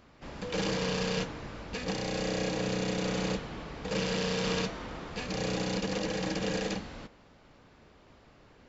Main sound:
slide rail